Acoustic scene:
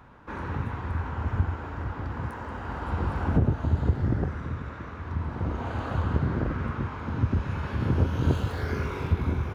street